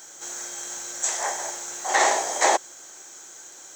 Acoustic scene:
subway